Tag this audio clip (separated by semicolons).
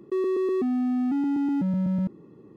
120; 8; bit; melody